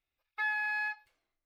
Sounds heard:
wind instrument and woodwind instrument, musical instrument, music